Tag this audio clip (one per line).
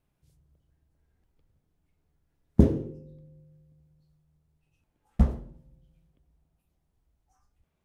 bathtub
impact-head-bathtub
head
foley
impact